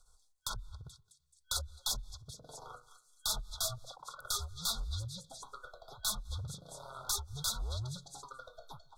Piped squiggle
pipe sound with env and glitch sounds
edm, serum, synth